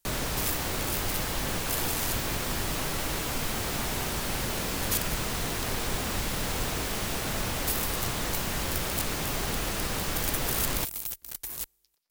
Signal interference. Alien communication.